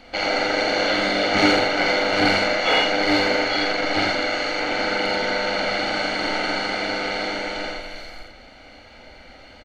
Sound of a 1950's AM radio channel surfing.
Broadcast, Noise, Radio, Static